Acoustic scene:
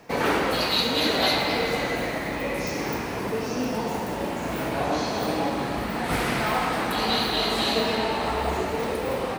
subway station